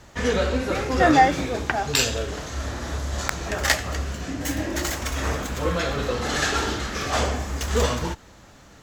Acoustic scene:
crowded indoor